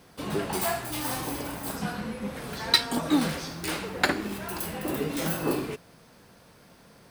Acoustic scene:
crowded indoor